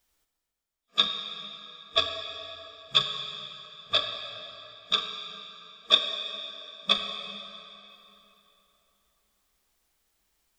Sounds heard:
clock, mechanisms